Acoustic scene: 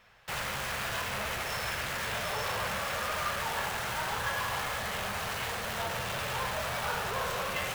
crowded indoor